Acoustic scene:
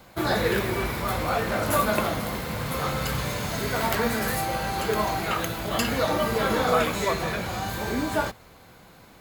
crowded indoor